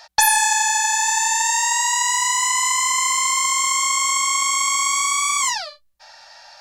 ray gun sound created for science fiction film. created with a minimoog.